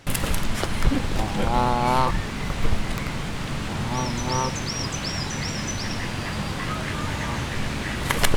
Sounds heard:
bird, fowl, wild animals, animal, livestock and farm animals and working animals